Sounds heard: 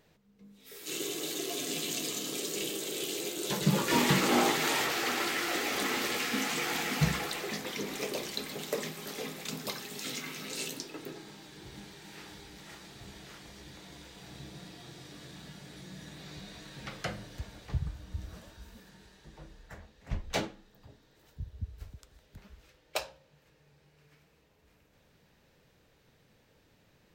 door open close, footsteps, light switch, running water, toilet flushing